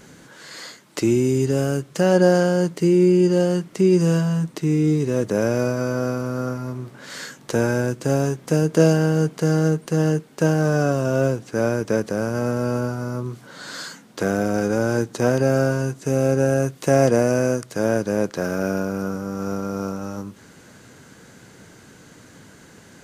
Song 1 from another dream
Recorded on November 26, 2014. This is another recording of my voice that I made right after I woke up from a dream. It is kind of a meloday of a song - I'm not sure if I heard it before or if it's original.
melody, music, chorus, music-box, dream, song